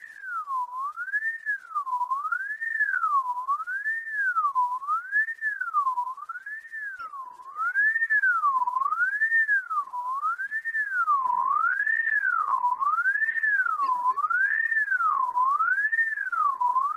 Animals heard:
Hawaiian Petrel